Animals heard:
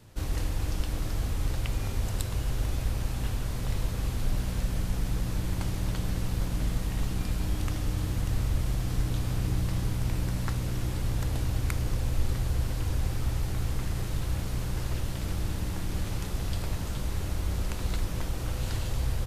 Hermit Thrush